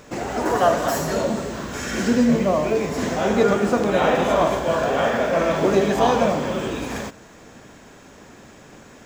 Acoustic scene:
restaurant